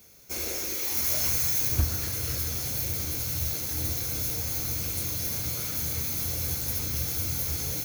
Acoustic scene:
restroom